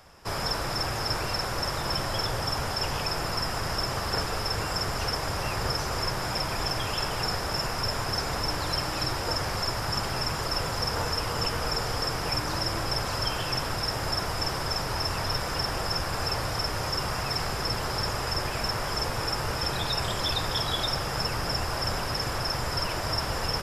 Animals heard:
Common Bulbul